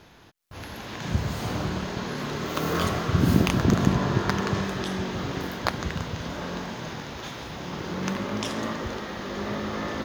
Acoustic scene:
residential area